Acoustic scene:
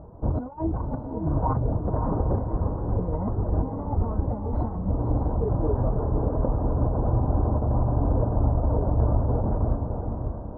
bus